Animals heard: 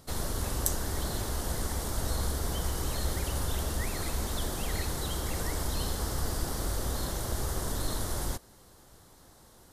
Black-headed Grosbeak